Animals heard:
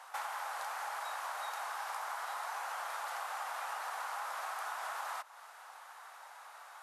Song Sparrow